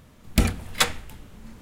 Door Opening
open, doors, wooden, opening, door